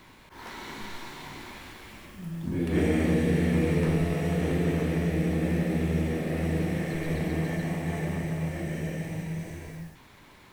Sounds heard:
singing, musical instrument, human voice, music